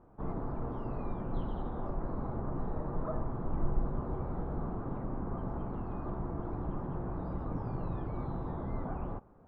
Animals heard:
Golden-faced Tyrannulet, Rufous-collared Sparrow